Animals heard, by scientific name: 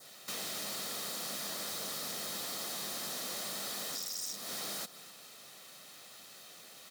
Chorthippus brunneus